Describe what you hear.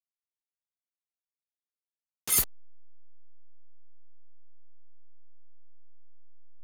Sound of a metal utensil being quickly drawn across a hard surface and allowed to ring. Could be used as a sword glint kind of sound.